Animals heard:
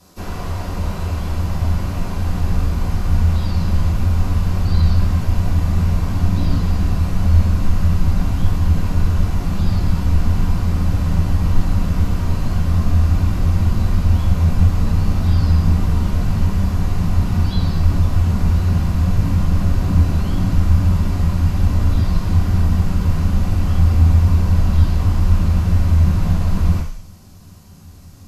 Hawaii Amakihi